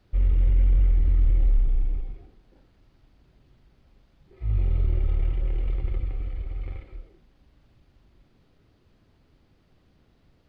Moaning a monster or dragon
Dragon, monster, shout